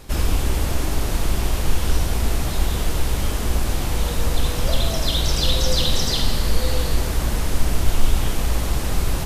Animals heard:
Eastern Wood pewee, Mourning Dove, Pine Warbler, Red-eyed Vireo